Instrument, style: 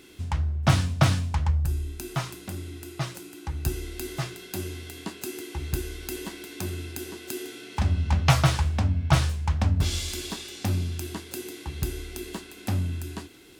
drum kit, latin